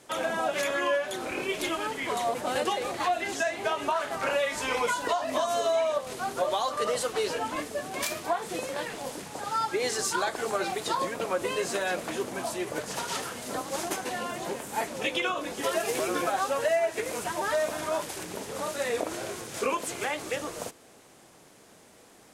20100402.Gent.market.01
lively market ambiance in Gent (Belgium) with male and fenale voices speaking Dutch, traffic, and some wind noise. OLympus LS10 internal mics
ambiance, voice, gent, dutch, female, city, market, male, field-recording